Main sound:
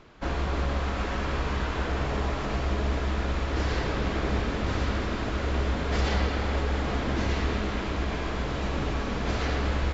fan